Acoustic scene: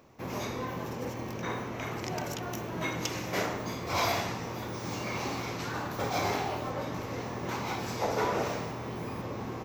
cafe